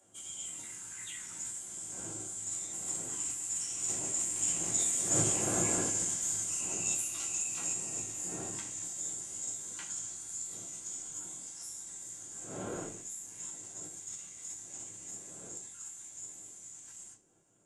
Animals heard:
Barred Forest-Falcon, Black-faced Antthrush, Buff-throated Woodcreeper, Gray Antbird, Hauxwell's Thrush, Thrush-like Wren